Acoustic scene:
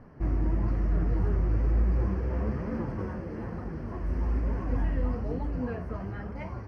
cafe